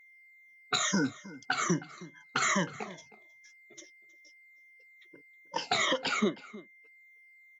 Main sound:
cough